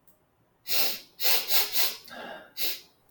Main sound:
sniff